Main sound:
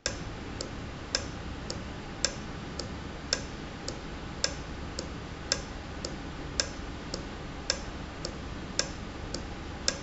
valve